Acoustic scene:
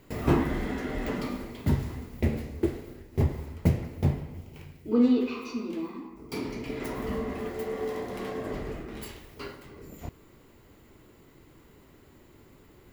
elevator